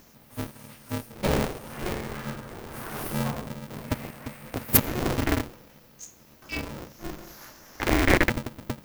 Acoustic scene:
elevator